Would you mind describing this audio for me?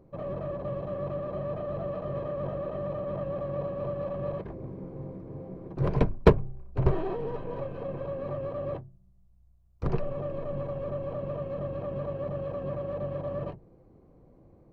My sick Canon ink jet printer makes some sounds and eventually prints some pages. Recorded with a Cold Gold contact mic taped to the plastic case into a Zoom H4.